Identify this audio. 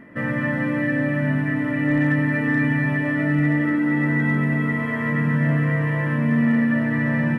Some ambient pad made with flutes
Granular synthesis The Mangle